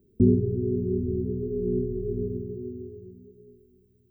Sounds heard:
organ, keyboard (musical), musical instrument, music